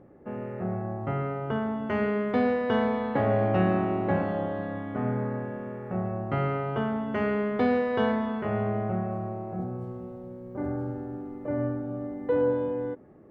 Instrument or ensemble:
solo piano